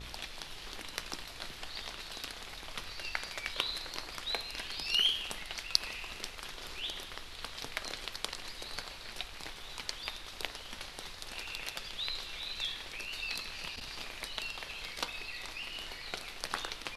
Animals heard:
Apapane, Iiwi, Red-billed Leiothrix